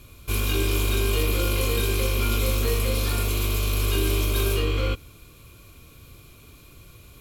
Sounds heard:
coffee machine, phone ringing, running water